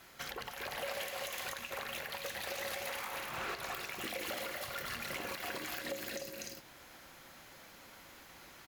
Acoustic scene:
restroom